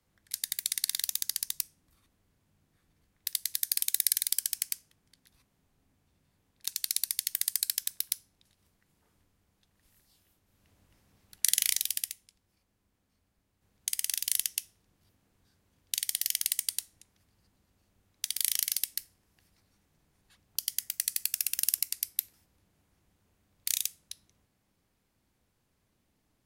Sound of winding up a cheap wind-up toy
toy, children